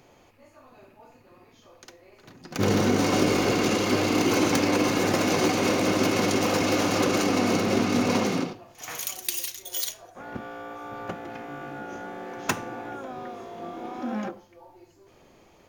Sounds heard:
coffee machine, keychain